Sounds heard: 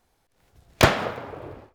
gunshot and gunfire, explosion